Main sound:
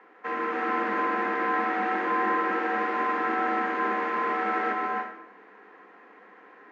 fan